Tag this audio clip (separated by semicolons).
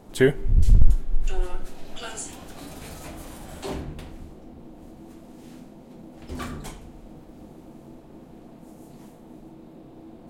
closing; door; Elevator; Metal; open; opening; OWI